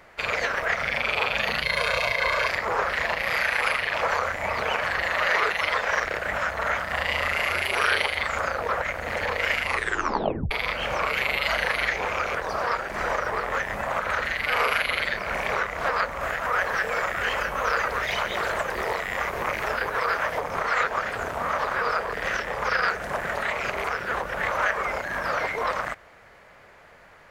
A small pond in the marshes, very lively with frogs singing their songs in spring. Recorded during sunset with Zoom H2n, no editing. You will also hear birds, waterbirds, and in the far background cars and even gunshots.
The money will help to maintain the website:
ambiance, amphibia, frog, frogs, lake, nature, spring